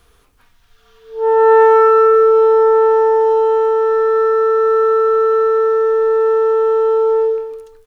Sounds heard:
wind instrument and woodwind instrument, musical instrument, music